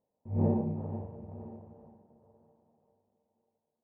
dark movement
dark, hit, fx